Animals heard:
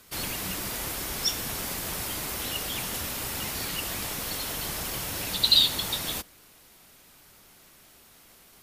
Little Bee-eater